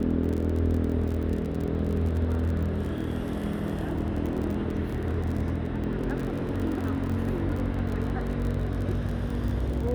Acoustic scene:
street